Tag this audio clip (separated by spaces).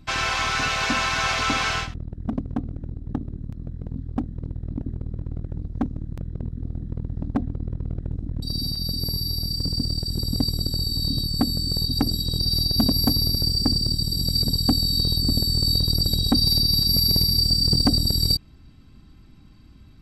diesel rail-way locomotive